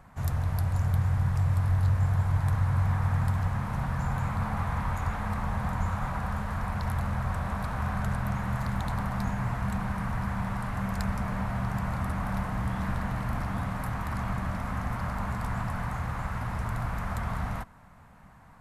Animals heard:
Northern Cardinal